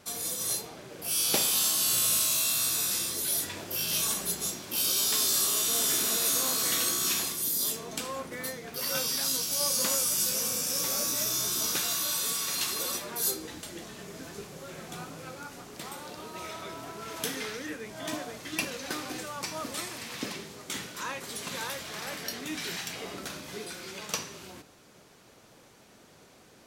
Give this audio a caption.
workers cuban +bandsaw
Group of cuban men working on a small new building beside other buildings. bandsaw cutting stuff often heard over the chatter, chipping sounds, and light, offmic traffic.
bandsaw, construction, crowd, cuba, walla, workers